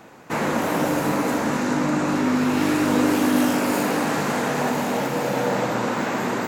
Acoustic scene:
street